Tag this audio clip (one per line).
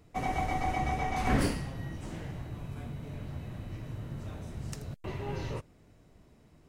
train
singapore
mandarin
mrt
malay
last-train
tamil
english
indian
chinese